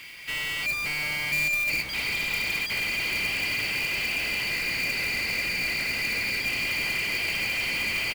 A recording of a computer connecting to the internet with a dial-up connection. I only edited it a little bit, just condensing it and removing background noise.